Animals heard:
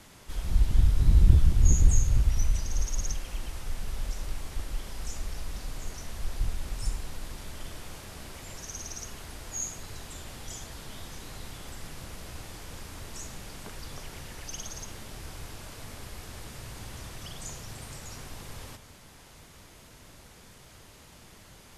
House Wren, Rufous-tailed Hummingbird